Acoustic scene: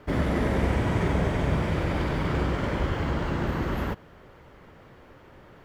street